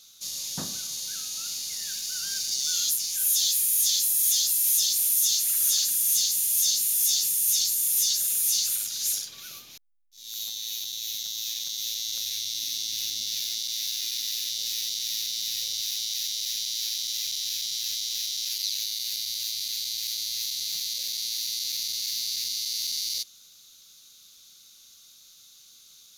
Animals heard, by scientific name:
Fidicina toulgoeti